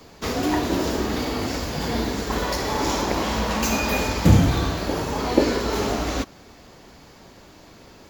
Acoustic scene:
elevator